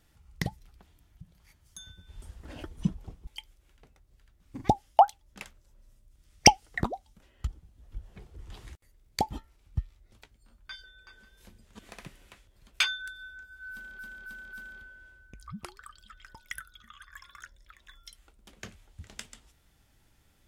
Uncorking a bottle, pouring in a glass, manipulating a glass, man drinking while making noise, pouring
bottle, corkswrew, dink, fill, glass, mouth-noises, pour, pouring, water